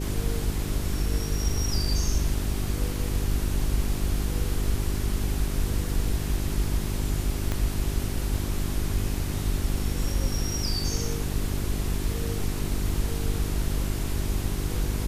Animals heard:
Black-throated Green Warbler